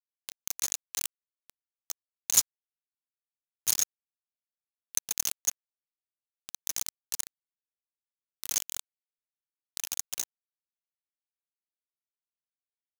Poker chips stacking: clay on clay, poker chip stacking, clay chips falling onto each other. Sharp sound, slight reverb. Recorded with Zoom H4n recorder on an afternoon in Centurion South Africa, and was recorded as part of a Sound Design project for College. A stack of poker chips was used
casino, clay, owi, poker, poker-chips, stacking